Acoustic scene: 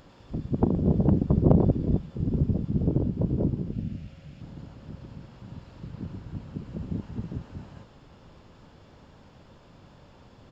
street